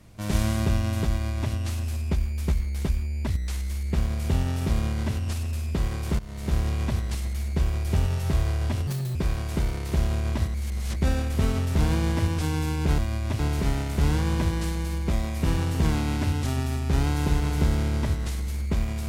8-bit Brisk Music Loop
This is an 8-bit music loop made in Famitracker using the VRC6 chip expansion. The music loops from about 0:12 to 0:40.
battle, chiptune, video-game, music, video, retro, fast, loop, chip, brisk, 8-bit, game